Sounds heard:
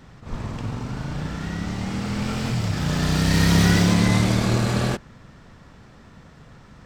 motorcycle, motor vehicle (road), vehicle